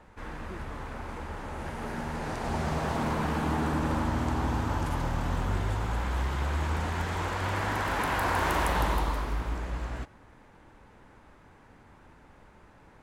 tata hungary ady endre road 20080718
Summer Friday night in the city, cars going by. Recorded in the middle of a crosswalk using Rode NT4 -> custom-built Green preamp -> M-Audio MicroTrack. Unprocessed.